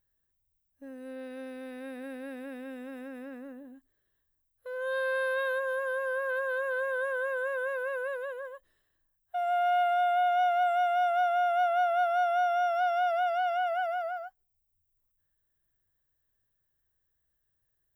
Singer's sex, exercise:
female, long tones